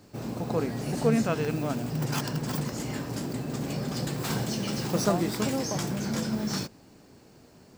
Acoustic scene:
crowded indoor